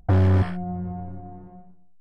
This is a sound of a laser gun over heating